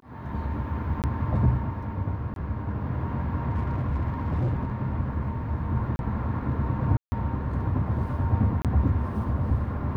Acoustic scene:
car